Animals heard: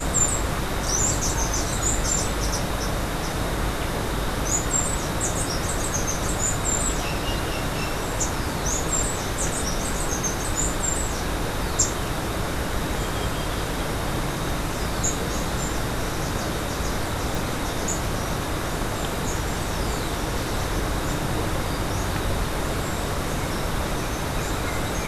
Green Jay, Steely-vented Hummingbird, Yellow-backed Oriole